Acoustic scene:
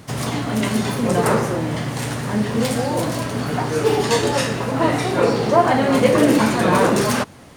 restaurant